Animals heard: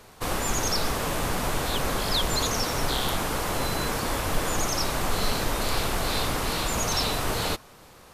Fox Sparrow, Mountain Chickadee, Steller's Jay